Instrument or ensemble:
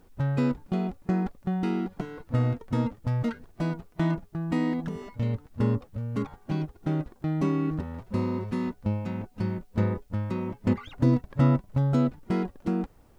acoustic guitar